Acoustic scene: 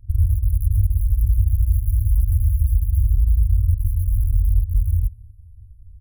bus